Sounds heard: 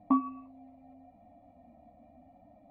keyboard (musical), musical instrument, music